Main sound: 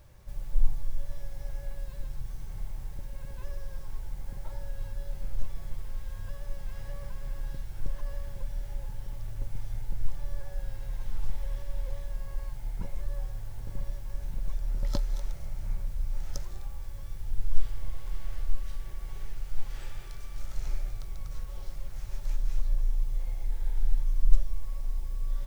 mosquito